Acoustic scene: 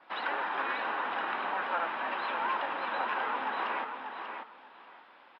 park